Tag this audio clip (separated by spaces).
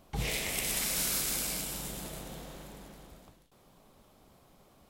ashes falling grains grainy rice sound-design sugar trickle trickling